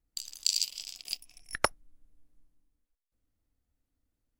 PepperGrinder Closing
Very present and close pepper grinder lid closing.